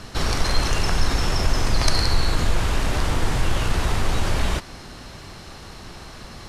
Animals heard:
Winter Wren